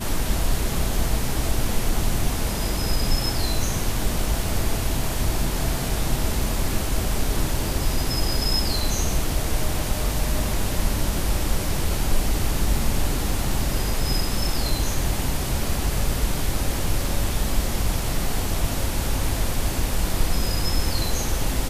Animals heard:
Black-throated Green Warbler